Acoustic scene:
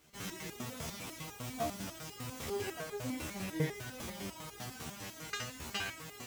restaurant